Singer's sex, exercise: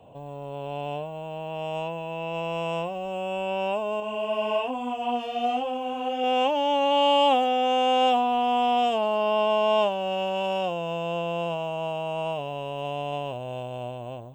male, scales